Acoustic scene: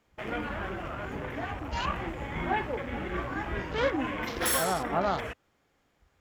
restaurant